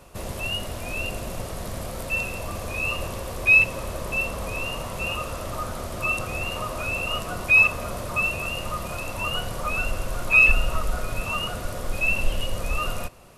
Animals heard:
Canada Goose